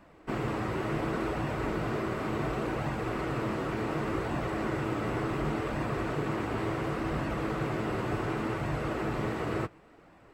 RYOBI Fan
The sound effect of the RYOBI P3320 fan at high speed.
Recorded using my MacBook Pro Microphone!
Sound ID is: 593898